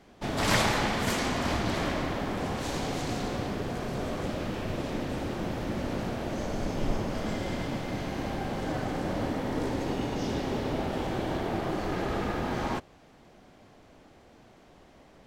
mbkl entrance near1
ambient recording of the entrance to the main foyer of the "museum der bildenden künste" (museum of art) in leipzig/germany, taken from close vicinity.voices of visitors and large doors swinging.this file is part of the sample-pack "muzeum"recording was conducted with a zoom h2 with the internal mics set to 90° dispersion.